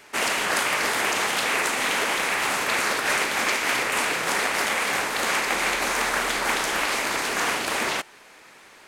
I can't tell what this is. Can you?
applause medium
Recorded in a medium concert hall
applause, audience, auditorium, clapping, concert, crowd, medium, theatre